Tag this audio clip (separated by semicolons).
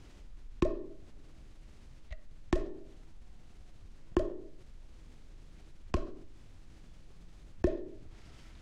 cardboard; effect